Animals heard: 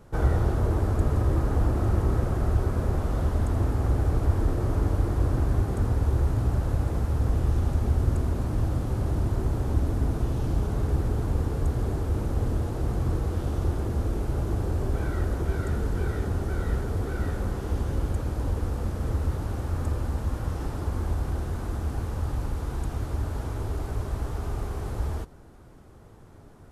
American Crow